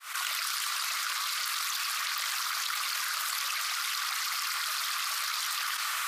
Waterfall Loop
Loopable recording of fast flowing water like waterfall. SOUNDS MUCH BETTER WHEN DOWNLOADED. Recorded with a 5th-gen iPod touch. Edited with Audacity. 0 licence
creek, field-recording, flow, geotagged, loop, purist, river, run, seamless, stream, water, waterfall